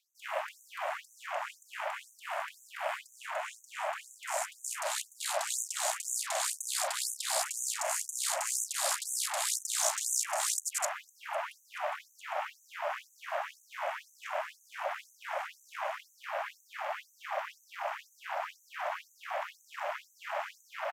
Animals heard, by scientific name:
Chorthippus mollis